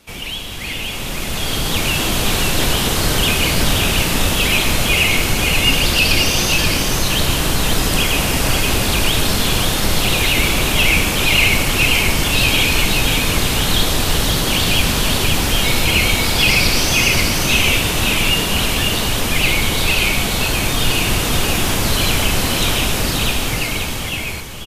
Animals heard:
American Robin, Black-capped Chickadee, Black-throated Blue Warbler, Red-eyed Vireo, Rose-breasted Grosbeak